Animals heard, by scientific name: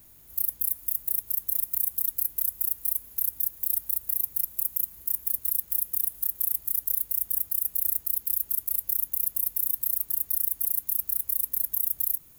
Decticus verrucivorus